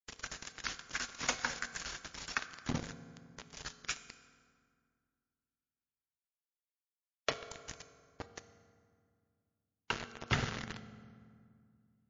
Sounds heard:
door open close, keychain